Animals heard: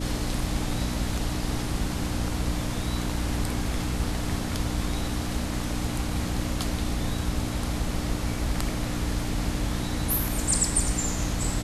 Eastern Wood-Pewee